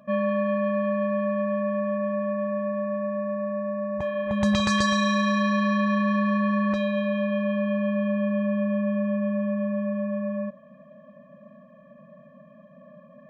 Himalayan Singing Bowl #16
Sound sample of antique singing bowl from Nepal in my collection, played and recorded by myself. Processing done in Audacity; mic is Zoom H4N.
bell, bowl, brass, bronze, chime, clang, ding, drone, gong, harmonic, hit, meditation, metal, metallic, percussion, ring, singing-bowl, strike, tibetan, tibetan-bowl, ting